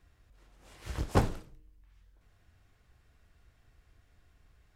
bag down 5
Can be used as a body hit possibly.
bag, impact, rucksack, body-hit